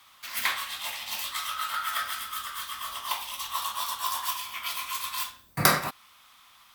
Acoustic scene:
restroom